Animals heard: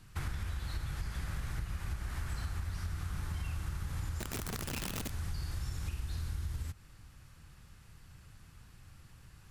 Gray Catbird, Northern Cardinal